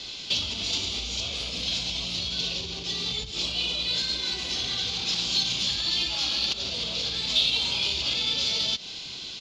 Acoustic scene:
cafe